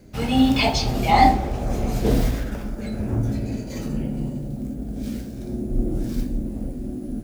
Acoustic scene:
elevator